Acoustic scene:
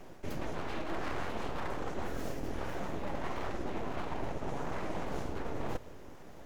crowded indoor